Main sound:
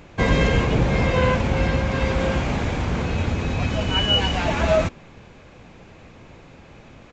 bus